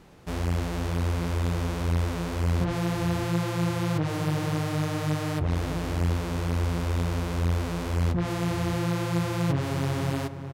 dnb reese
Traditional Drum&Bass (dnb) reese synth made in Absynth 4